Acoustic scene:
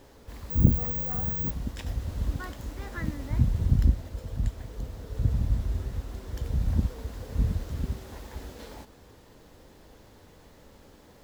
park